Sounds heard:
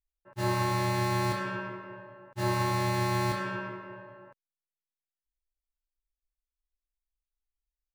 alarm